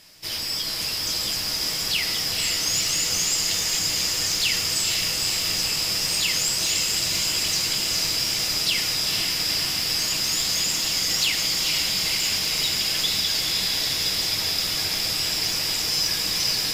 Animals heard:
Black-backed Puffback, Red-cheeked Cordonbleu